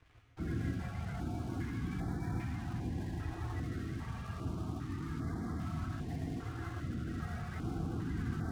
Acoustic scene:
subway station